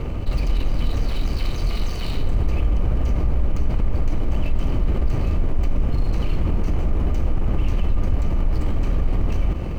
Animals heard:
Black-capped Chickadee, Black-throated Green Warbler, Ovenbird, Red-eyed Vireo